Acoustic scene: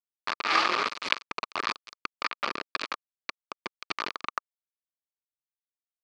park